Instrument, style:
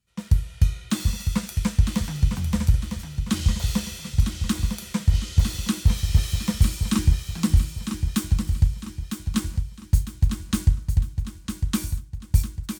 drum kit, funk